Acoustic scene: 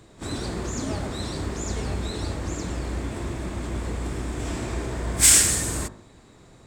street